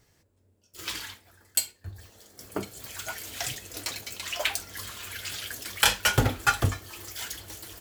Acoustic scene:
kitchen